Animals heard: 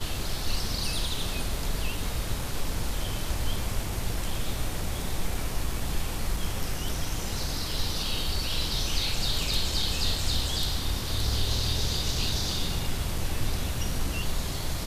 Black-throated Blue Warbler, Mourning Warbler, Ovenbird, Red-eyed Vireo, Scarlet Tanager